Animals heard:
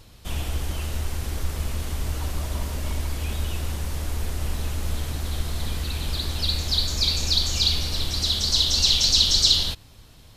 American Robin, Ovenbird